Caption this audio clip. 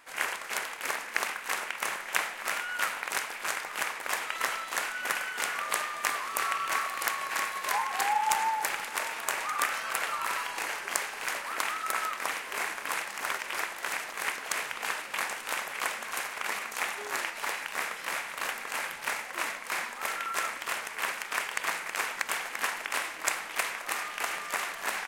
Enthusiastic audience cheering at the end of a show, recorded in a medium sized theatre hall located in Rueil-Malmaison (suburb of Paris, France).
Recorded in November 2022 with a Centrance MixerFace R4R and PivoMic PM1 in AB position.
Fade in/out applied in Audacity.